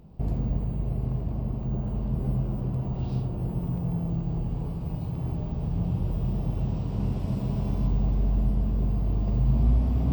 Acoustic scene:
bus